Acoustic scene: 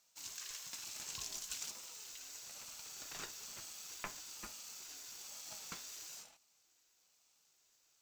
kitchen